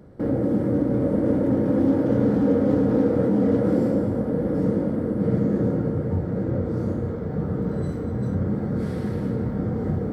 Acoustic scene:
subway